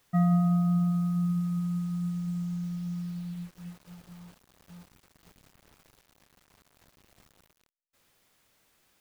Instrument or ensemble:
vibraphone